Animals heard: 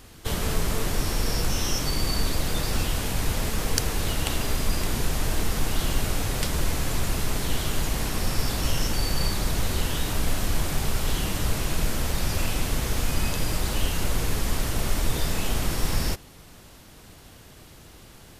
Black-throated Green Warbler, Red-eyed Vireo